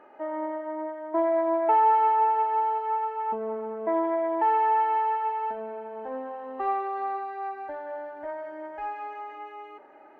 Morphagene reel. Piano loop no splices
mgreel, morphagene, loop, piano